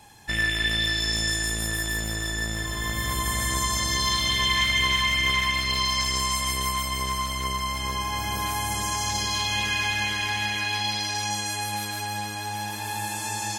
Senatehorrial Halloween 4
Inspired by recent US Senate hearings, here are some scary music fragments just in time for Halloween.
spooky, ghastly, sinister, haunted, cinematic